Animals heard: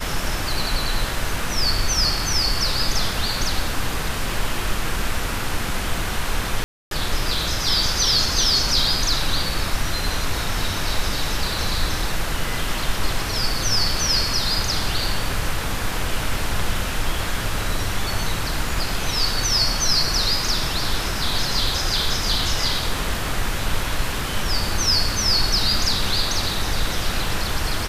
Hermit Thrush, Louisiana Waterthrush, Ovenbird, Winter Wren